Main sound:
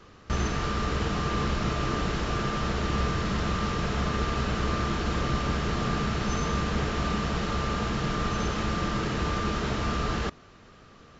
fan